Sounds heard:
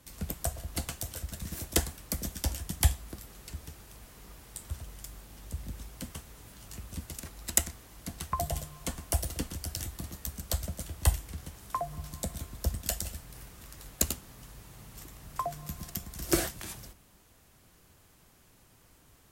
keyboard typing, phone ringing